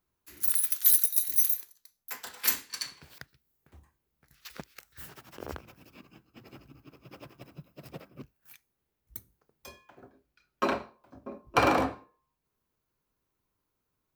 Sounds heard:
cutlery dishes, keychain